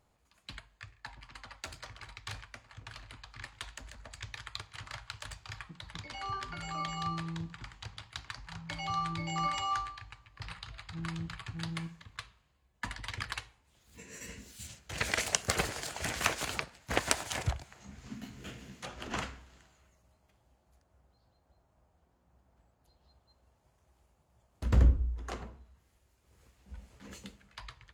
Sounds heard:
keyboard typing, phone ringing, window open close